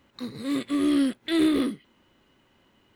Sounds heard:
human voice, cough, respiratory sounds